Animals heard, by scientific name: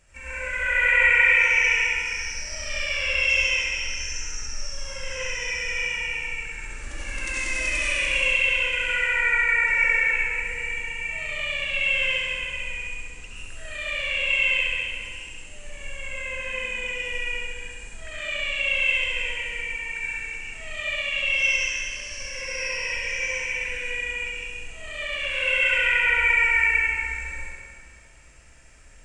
Leptodactylus podicipinus, Physalaemus albonotatus